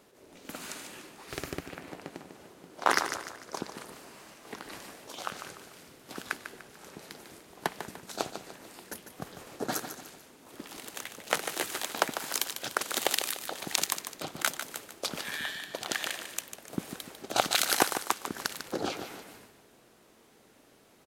Walking on thin ice
Walking gingerly over thin ice (on big puddle) on hiking trail in LaPine State Park/Oregon. Recorded on Sony NEX-7 mirrorless camera/Feb. 26, 2020.
cracking, crackling, footsteps, ice, winter